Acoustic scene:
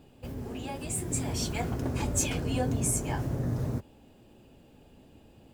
subway